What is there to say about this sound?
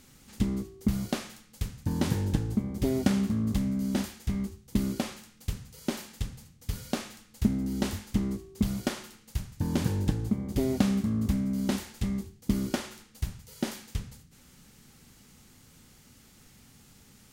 bass groove1
bass groove played by me, drums played by machine. Have fun ;-)
funk, bass